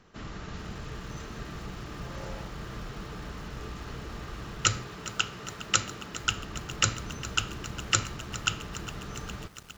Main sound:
valve